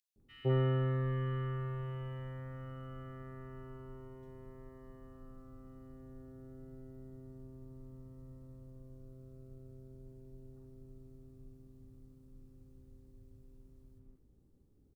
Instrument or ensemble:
grand piano